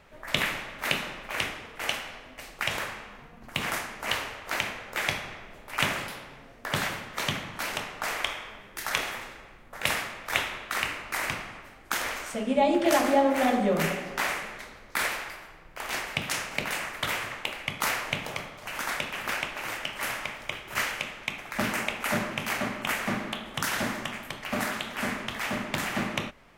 a female voice instructs on a basic flamenco rhythm, audience clap hands trying to keep pace (without much success at first, better near the end).Edirol R09 internal mics